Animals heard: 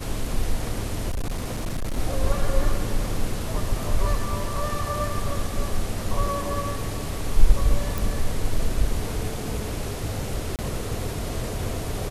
Canada Goose